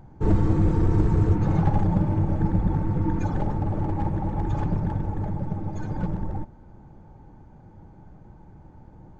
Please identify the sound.
This is not a record. It's faked. I had some four old sound clips, none of them very good. But after mixing them together, the result isn't too bad. You get a sence of realism by all noises that follow an elderly freight train. No star, I know, but I'm sure someone will download because of the slamming, banging, rambling ...
freight, diesel, heavy, train, railway